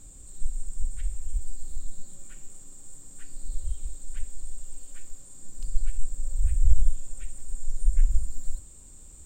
weird bird
an unidentified bird squacking with ambient crickets. field recording from rural wisconsin
field-recording, crickets, nature, bird, birds